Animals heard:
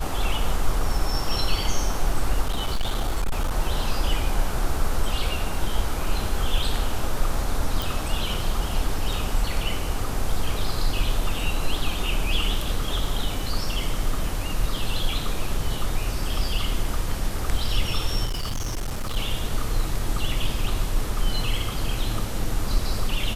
Black-throated Green Warbler, Eastern Wood pewee, Red-eyed Vireo, Scarlet Tanager